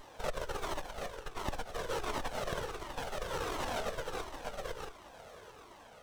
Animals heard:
Hermit Thrush, Red-eyed Vireo